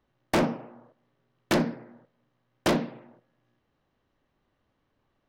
Sonido de un disparo